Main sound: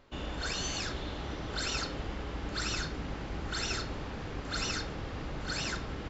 slide rail